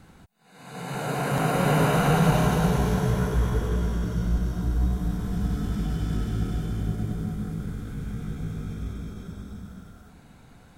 A horse vocalization edited using paulstretch and playing with tempo.
beast, chost, creature, ghoul, groan, growl, Halloween, haunted, horror, moan, monster, roar, scary, zombie